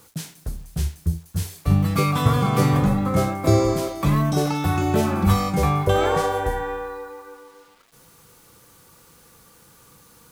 6 bar intro, G major, country feel, slide guitar, drum, upright bass, recorded using garage band on iPad air, using virtual instruments, slide guitar played live.